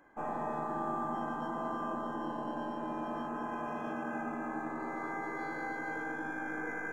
clarh tstch new S 04 2001spaceodessy!!!!!!!
A friend was travelling, stayed over, and brought a battered clarinet (they play saxophone usually)- I sampled, separated a few overtones, and put them back together.
chord, clarinette, melody, processed